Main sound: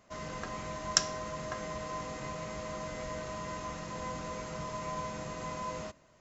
valve